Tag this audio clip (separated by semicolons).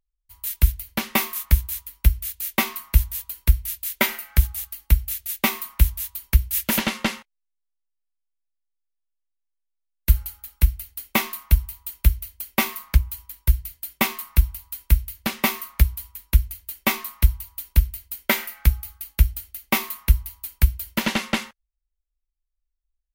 drum-loop; drums; groovy; percs; percussion-loop; percussive; quantized; sticks